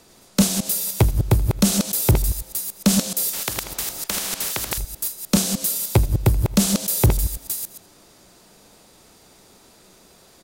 Motif drums loop 97bpm
A motif hip hop drum loop with a little distortion and reverb, Wave, 97 bpm
97, reverb, bpm